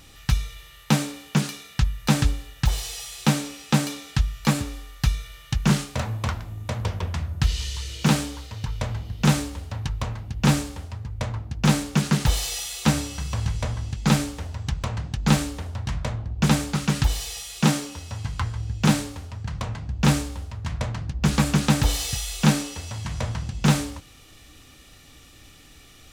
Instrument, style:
drum kit, rock